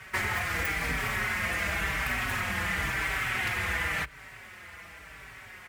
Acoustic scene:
park